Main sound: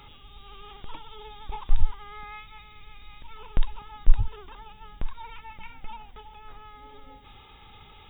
mosquito